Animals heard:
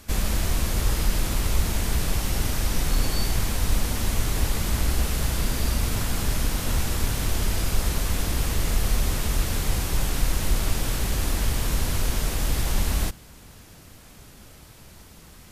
Black-throated Green Warbler